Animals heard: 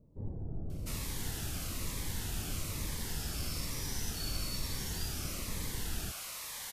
Black-throated Green Warbler